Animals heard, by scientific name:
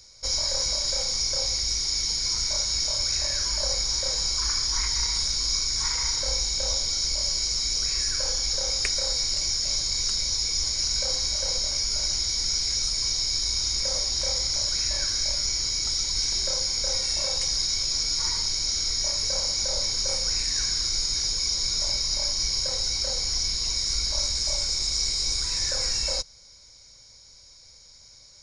Boana albopunctata, Boana lundii, Physalaemus marmoratus